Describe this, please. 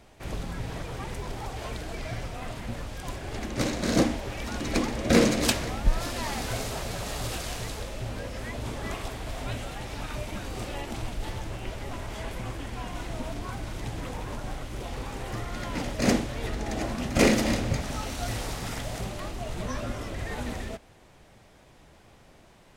Barton Springs Long
LONG GENERAL AMBIANCE RECORDING. Recordings made at Barton Springs,a large naturally occurring swimming hole in Austin Texas. Stereo recording made with 2 omni lav mics (radio Shack) into a minidisc. transfered via tascam dm24 to computer for editing.
pool, city, field-recording, human, atmosphere, swimming, water, ambience